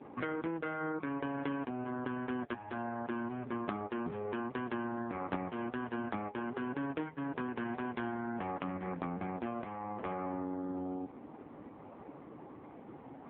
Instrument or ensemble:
acoustic guitar